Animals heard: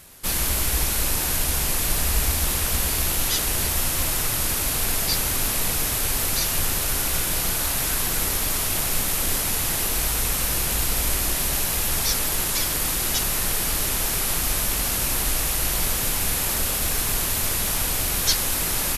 Hawaii Amakihi